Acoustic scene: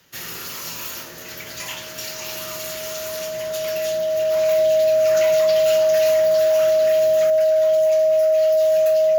restroom